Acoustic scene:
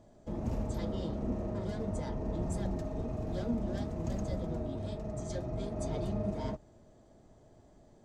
bus